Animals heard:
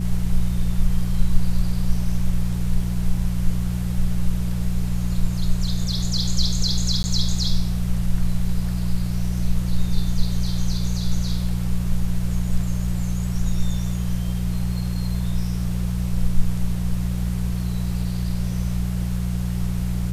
Black-and-white Warbler, Black-capped Chickadee, Black-throated Blue Warbler, Black-throated Green Warbler, Ovenbird